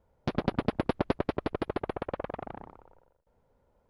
Verre Sur Béton Rebonds 1
ambient, misc, noise